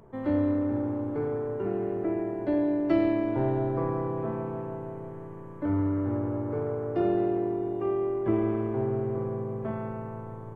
Chasing Clouds
It's been a while since I uploaded a track here. I decided to share a new piano piece with you that I have quickly composed in summer. I am curious to know how can my work be implemented in yours and what purpose it will serve!
Anime, Bamboo, Composition, Dainius, Danny, Hope, Instrument, Instrumental, Leading, Melancholy, Mood, Narrative, Ost, Piano, Positive, Soundtrack, Touching, Vitkevicius